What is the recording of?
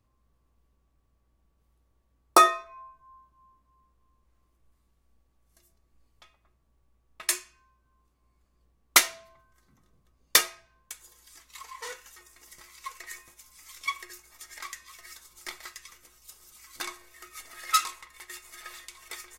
Several bongs I made using a jar and a spoon